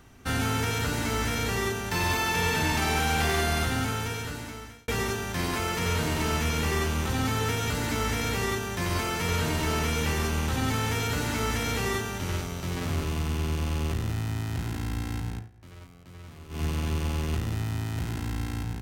Press Start (1)
title, select, game, 8bit, computer, screen, start, retro, chiptune, videogame, beep, arcade